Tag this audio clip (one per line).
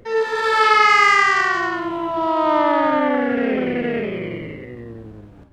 voice
stretch